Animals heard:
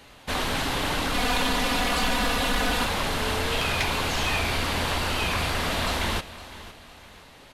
Blue-gray Tanager, Brown Jay